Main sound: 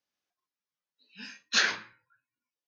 sneeze